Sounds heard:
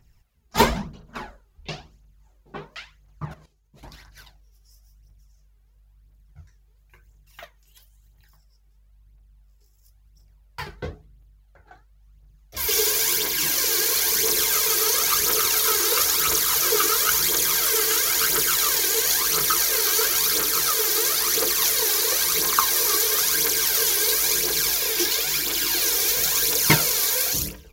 door open close, footsteps, running water